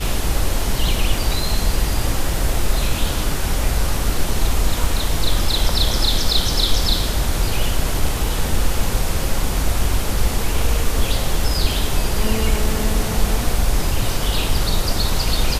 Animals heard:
Ovenbird, Red-eyed Vireo